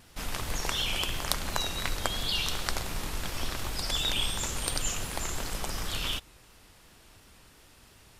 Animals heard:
Black-capped Chickadee, Blackburnian Warbler, Red-eyed Vireo